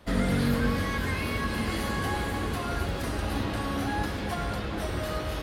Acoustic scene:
street